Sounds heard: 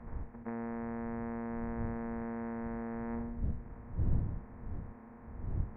wind instrument and woodwind instrument, musical instrument, music